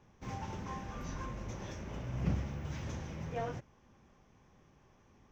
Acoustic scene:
bus